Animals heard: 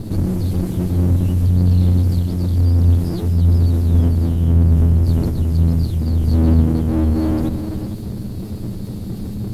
Eurasian Skylark